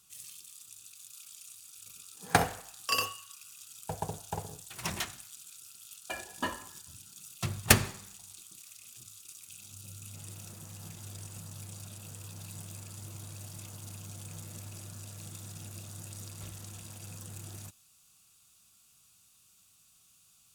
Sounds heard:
cutlery dishes, microwave, running water